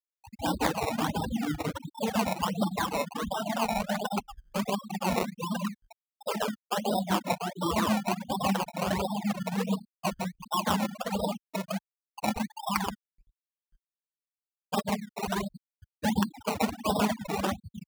GGB SE approach SAE T02
Ambient recording of the Golden Gate Bridge in San Francisco, CA, USA facing the southeast approach: traffic noise mid-day. Recorded December 18, 2008 using a Sony PCM-D50 recorder with wind sock.